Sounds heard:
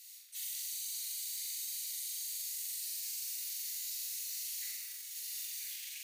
running water, toilet flushing